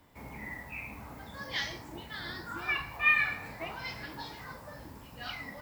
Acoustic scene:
park